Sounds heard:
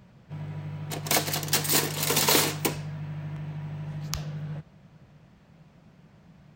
cutlery dishes, microwave